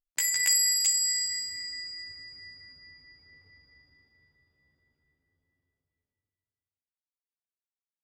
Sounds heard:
door, bell, domestic sounds and home sounds